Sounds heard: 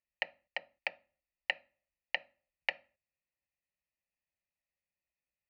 hammer, tools